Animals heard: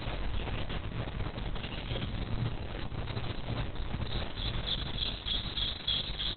Black-throated Blue Warbler, Ovenbird, Pine Warbler, Red-eyed Vireo, Wood Thrush